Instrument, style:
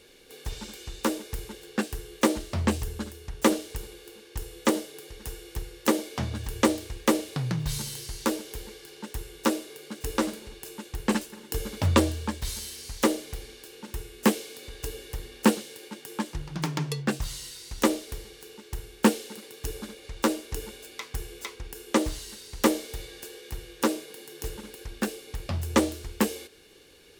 drum kit, funk